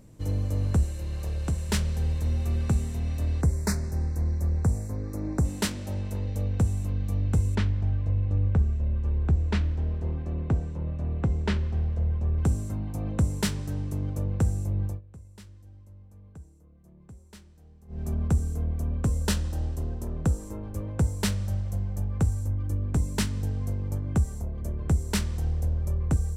This is a trap infused synthwave 16 bar loop which I did with no purpose, so maybe you can find it useful for your #cyberpunk or #gaming project. Enjoy!